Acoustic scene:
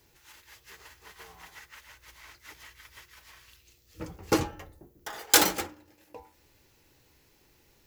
kitchen